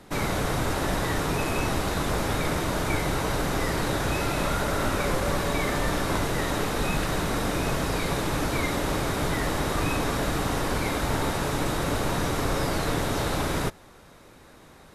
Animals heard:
Yellow-backed Oriole